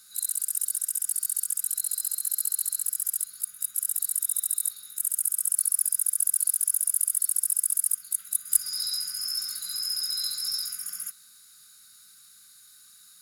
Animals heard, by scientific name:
Tettigonia viridissima